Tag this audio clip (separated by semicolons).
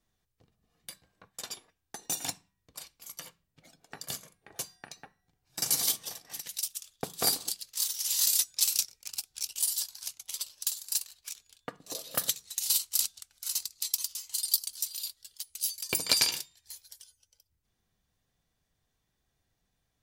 foley; sounddesign; sfx; indoor; sound; kitchen; effect